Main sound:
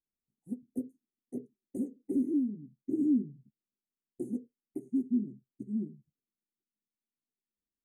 throat clearing